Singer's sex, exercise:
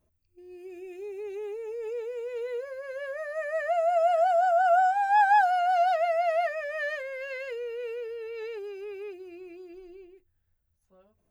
female, scales